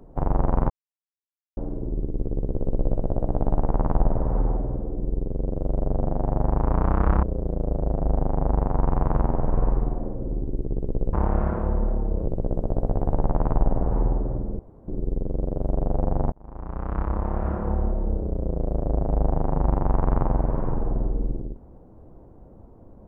Modular sample nº1